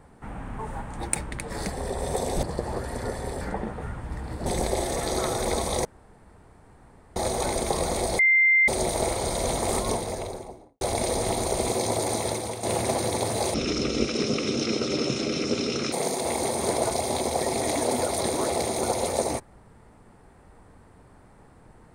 Gas Pump
A recording of a gas tank filling up and then clicking once the tank is full.
Recorded on a LG v20. Better sounding than that makes it out to be.
We uploaded this because apparently nobody records their gas and uploads it here.
station, petrol, fuel, click, gas, gasoline, pump, outdoors